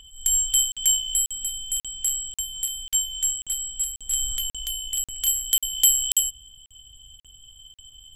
small bell 3
small bell, wchich is sometimes used like calling to meal
bell, christmas, CZ, Czech, Panska